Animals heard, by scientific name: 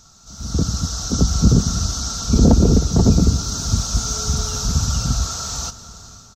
Magicicada cassini